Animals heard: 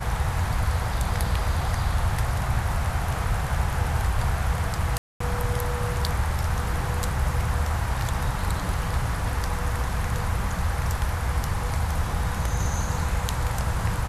Blue-winged Warbler